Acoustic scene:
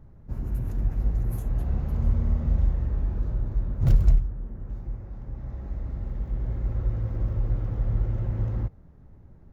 car